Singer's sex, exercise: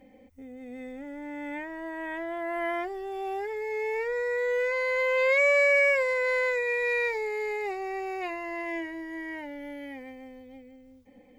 male, scales